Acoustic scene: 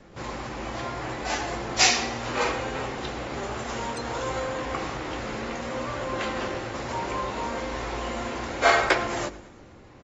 restaurant